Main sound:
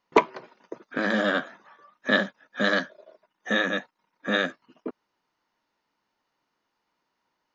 laughter